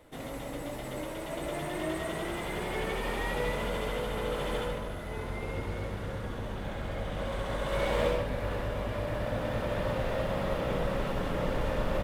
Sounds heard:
accelerating and revving and vroom, engine